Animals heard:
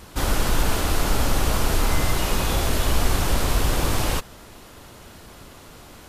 Hermit Thrush